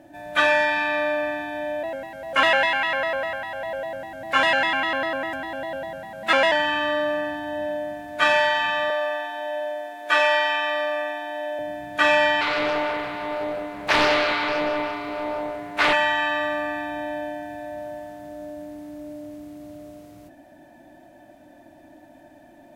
Church bell at midnight
Recorded in Reinbek, a small town next to Hamburg. Before and after the bell i left some atmo.
Recorded with a Zoom H2n. M/S.
Church, bell